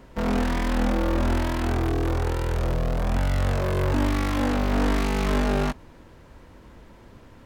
Lead MiniBrute
A Lead played by hand with the minibrute synthetizer